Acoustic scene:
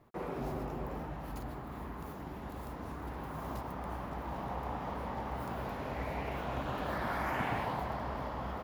street